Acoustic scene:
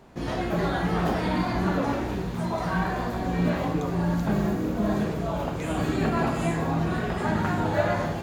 restaurant